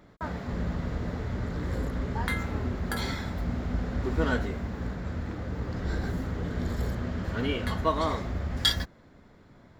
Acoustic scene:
restaurant